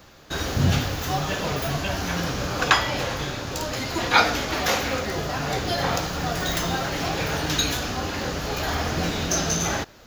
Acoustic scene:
crowded indoor